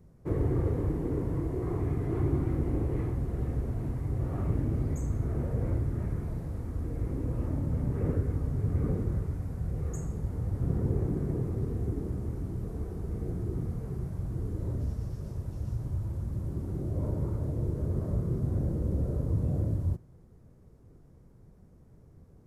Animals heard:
unidentified bird